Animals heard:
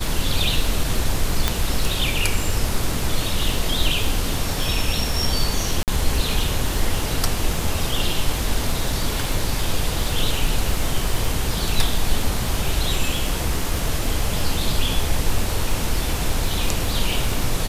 Black-throated Green Warbler, Brown Creeper, Red-eyed Vireo